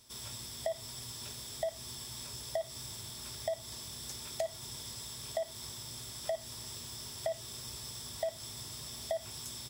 Pulse Monitor with Oxygen noise
hopsital, pulse, oxygen